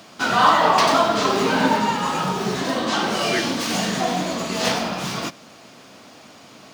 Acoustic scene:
crowded indoor